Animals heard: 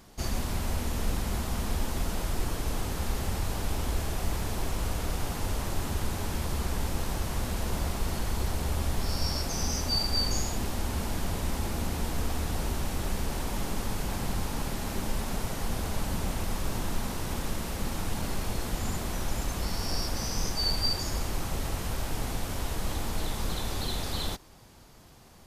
Black-throated Green Warbler, Brown Creeper, Ovenbird